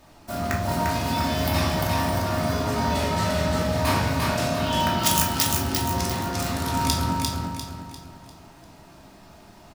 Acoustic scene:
cafe